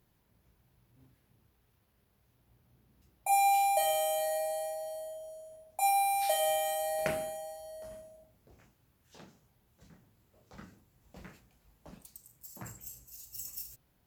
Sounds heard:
bell ringing, footsteps, keychain